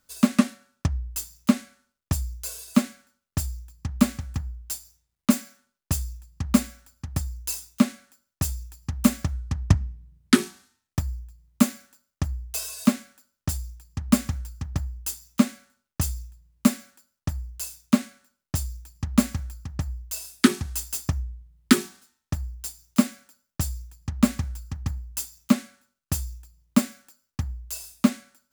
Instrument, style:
drum kit, funk